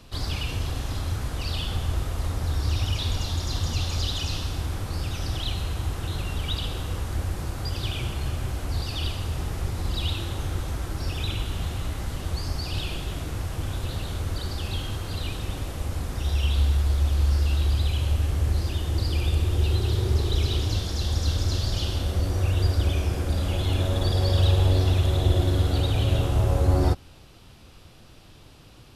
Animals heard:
Hairy Woodpecker, Ovenbird, Red-eyed Vireo